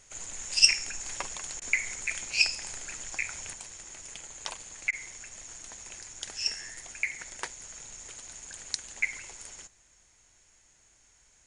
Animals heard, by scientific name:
Dendropsophus minutus, Leptodactylus podicipinus, Pithecopus azureus